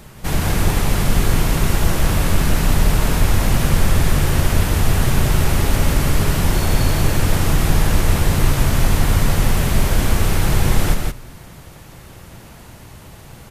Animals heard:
Black-throated Green Warbler